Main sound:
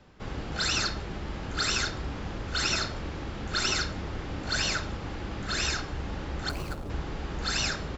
slide rail